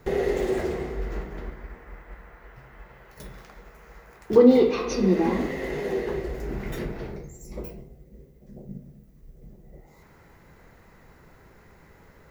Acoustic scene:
elevator